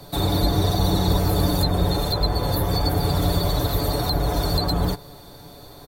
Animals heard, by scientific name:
Ornebius aperta